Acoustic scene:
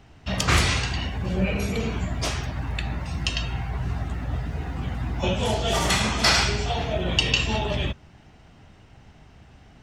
restaurant